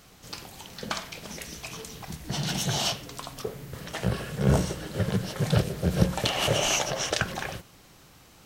rocco mangia
my dog eating
dog, eat